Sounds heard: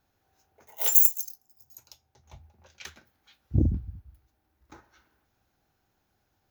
door open close, footsteps, keychain